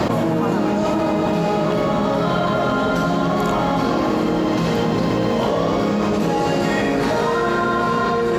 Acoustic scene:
cafe